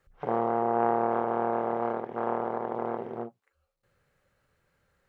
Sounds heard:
brass instrument, musical instrument, music